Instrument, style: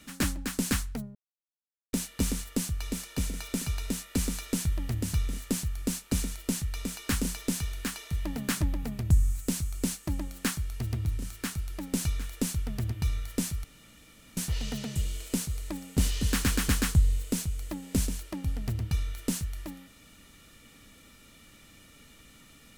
drum kit, latin